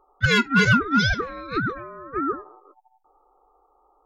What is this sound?
A wobbly robot noise. Could double as a satellite or a strange machine noise.
weird, space, robot, computer, wobbly, laser, scifi, electric, machine, sci-fi, electronic, future